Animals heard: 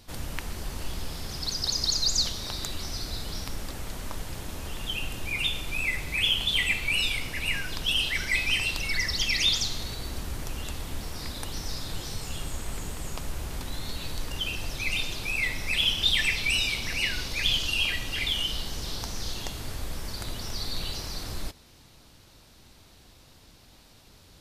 Black-and-white Warbler, Chestnut-sided Warbler, Common Yellowthroat, Hermit Thrush, Ovenbird, Red-eyed Vireo, Rose-breasted Grosbeak